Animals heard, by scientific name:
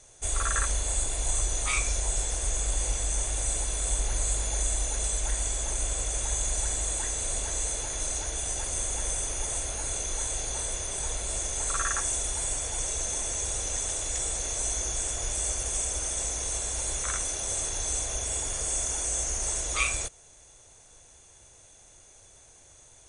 Boana albomarginata, Leptodactylus notoaktites, Phyllomedusa distincta